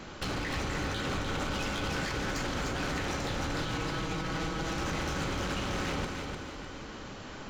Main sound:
pump